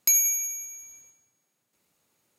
ding30603-spedup
That's really all I did.
It took all of 2 minutes.
thanks for listening to this sound, number 66136
ding, eye, high, shine, small, sparkle, tiny, twinkle